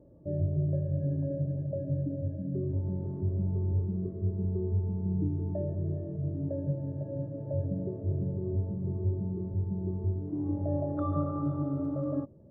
out of orbit
Free soundtrack for using with Sci-Fi/mystery type of movies.
science-fiction, soundscape, ambience, space, sci-fi, atmosphere, mystery, ambient, dark, mystic